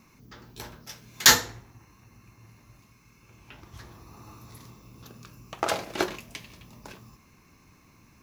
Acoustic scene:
kitchen